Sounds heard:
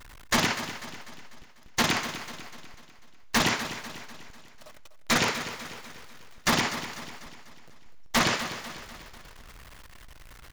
gunshot and gunfire, explosion